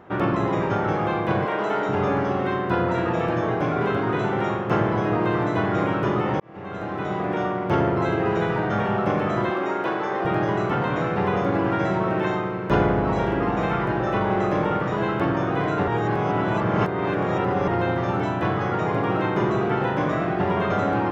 Whitney Music Box, variation 11, "minute waltz"
60 notes are used in the music box, whose cycle lasts 60 seconds.
Music generated using a program written in the Nyquist language.